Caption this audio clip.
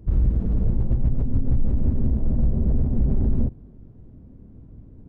Machine learning - 2
send something through a grain delay, cranked up the feedback and put a limiter after it in the chain, in order to protect my ears.
daw, delay, fx, grain, low-frequent, oppressive